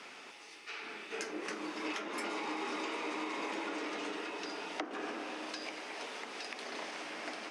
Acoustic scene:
elevator